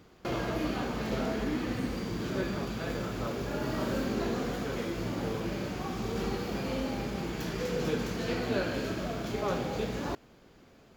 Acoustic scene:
cafe